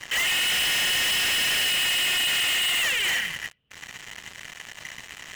Toys-Borken RC Helicopter-15
The sound of a broken toy helicopter trying its best.
broken, buzz, gear, helicopter, machine, motor, toy, whir